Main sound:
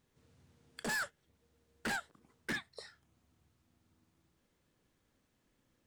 cough